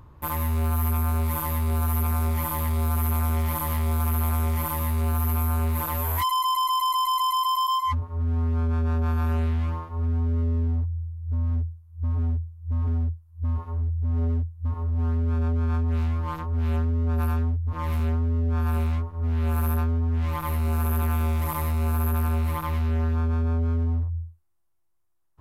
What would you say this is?
it is a very strange sound:) made by my reloop rmx-30 DJ mixer's and Sb live soundcard's bug! there could be a malfunction and when i used the gain potmeter the sound from nowhere (the cable, the mixer, the soundcard, don't know..) became mad. it is travelling on freaky frequencies which makes your ear bad. it is worth to listen:) pure hardware sound
digital, experimental, fx, horror, noise, sound-effect